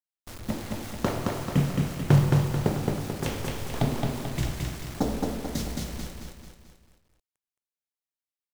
Walking Up Stairs
Slowly climbing stairs in an apartment house.
Recorded with a Zoom H2. Edited with Audacity.
climbing, climbing-stairs, feet, foot, footstep, footsteps, slow, stairs, step, steps, walk, walking